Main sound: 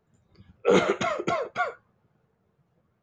cough